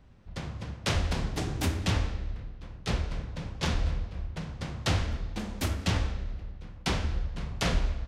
Action Percussion Ensemble (120 BPM)
Percussion for action or dramatic Films. 120 BPM. The Loop contains a warm Reverb.
Film, Percussion